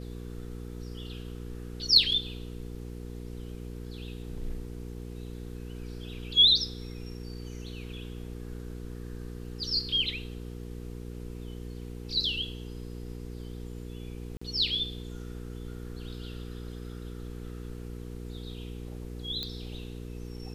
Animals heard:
American Crow, American Robin, Black-throated Green Warbler, Blue-headed Vireo, Song Sparrow